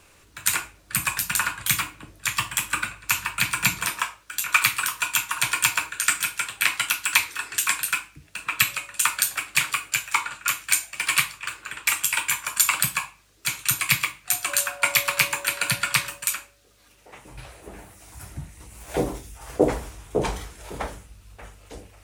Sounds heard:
bell ringing, footsteps, keyboard typing